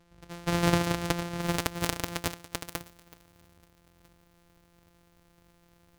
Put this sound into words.
water - ice - throwing a handful of ice cubes onto an aluminum roof 03
Throwing a handful of ice cubes onto an aluminum roof so that they slide down and fall onto concrete.